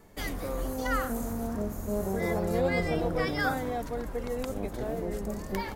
ambiance in a park (Alameda de Hercules, Seville), with voices of adults and kids playing. Edirol R09 internal mics
ambiance, city, field-recording, park, playground, sevilla